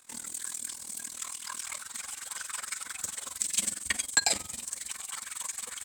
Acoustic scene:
kitchen